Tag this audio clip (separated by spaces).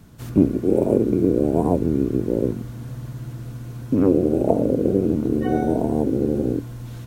gurgle hungry pains stomach